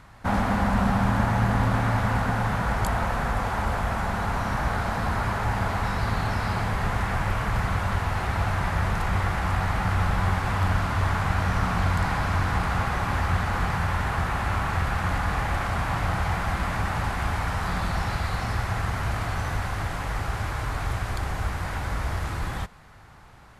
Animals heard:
Common Yellowthroat